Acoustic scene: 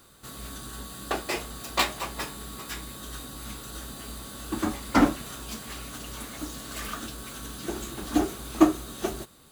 kitchen